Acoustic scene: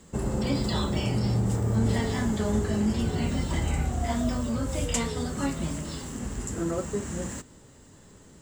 bus